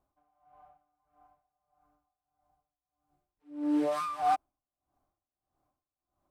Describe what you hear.
reverberated PVC fujara D samples
Fujaras and other overtone flutes exhibit all their splendour and richness of sound in a nice reverb. So I uploaded some reverberated fujaras. You can download and use raw samples also.
ethnic-instruments, fujara, overtone-flute, overtones, pvc-fujara, sample, woodwind